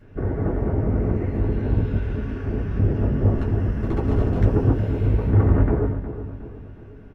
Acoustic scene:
street